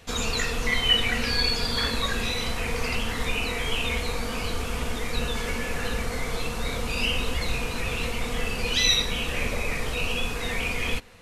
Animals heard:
Iiwi, Red-billed Leiothrix